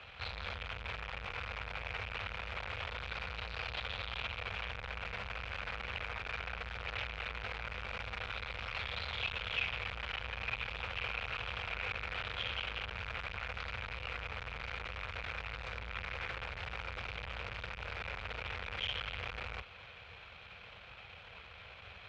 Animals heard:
Veery